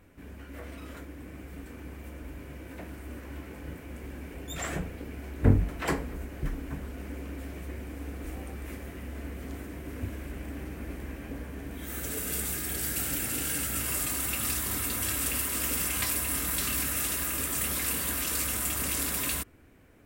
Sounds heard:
door open close, running water